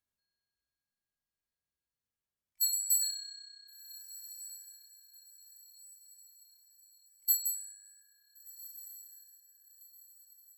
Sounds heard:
bicycle, vehicle